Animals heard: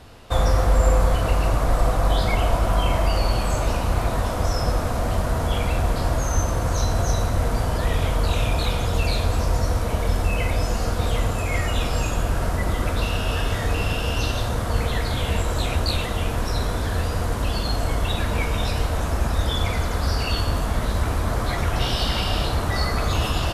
Gray Catbird, Red-winged Blackbird